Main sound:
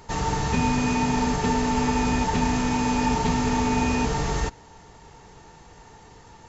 slide rail